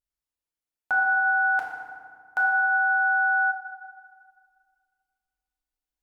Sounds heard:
telephone, alarm